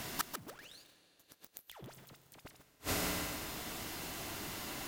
ELECTRIBE SQUELTCH 1
A deep, squeltchy sound I made on my Korg Electribe SX. it's a drum sample run through various fx.